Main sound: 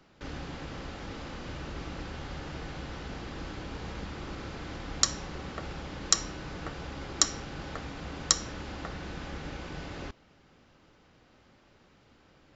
valve